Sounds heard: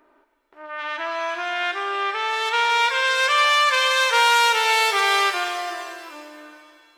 trumpet, brass instrument, musical instrument, music